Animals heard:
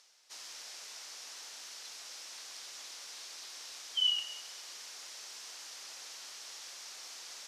Hermit Thrush